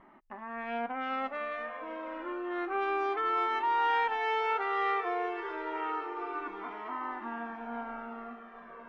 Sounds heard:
trumpet, brass instrument, musical instrument, music